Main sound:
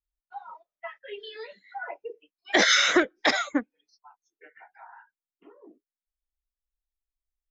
cough